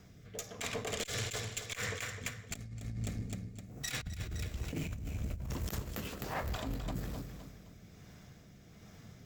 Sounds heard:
door open close, footsteps